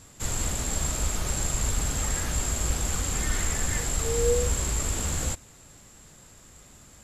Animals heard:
White-tipped Dove